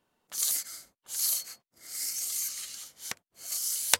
Telescopic tool extend
Extending a telescopic tool.
A pair of Sennheiser ME64s into a Tascam DR40.
telescope, garden, metal, metallic, tool, telescopic, extend